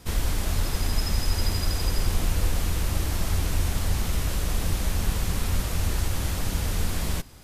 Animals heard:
Dark-eyed Junco